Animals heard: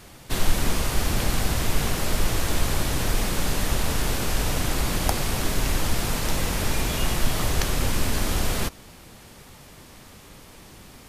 Hermit Thrush